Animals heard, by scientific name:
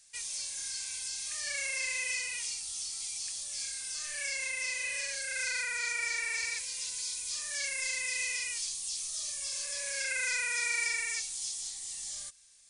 Physalaemus albonotatus